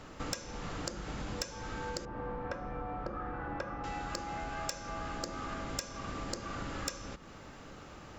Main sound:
valve